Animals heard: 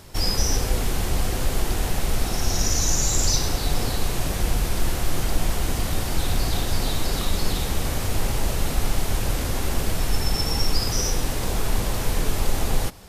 Black-throated Green Warbler, Northern Parula, Ovenbird